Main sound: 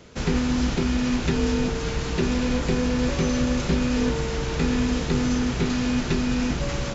slide rail